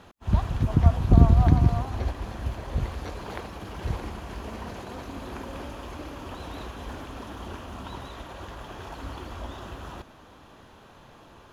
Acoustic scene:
park